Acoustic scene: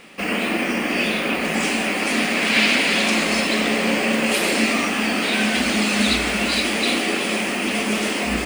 park